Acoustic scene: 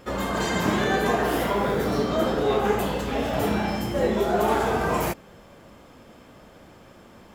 cafe